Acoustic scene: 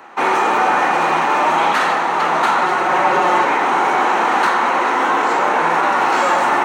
cafe